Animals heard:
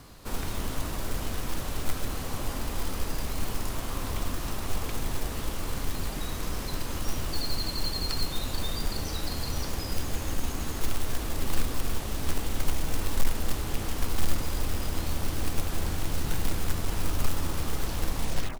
Black-throated Green Warbler, Winter Wren